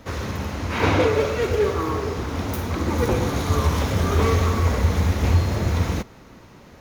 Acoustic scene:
subway station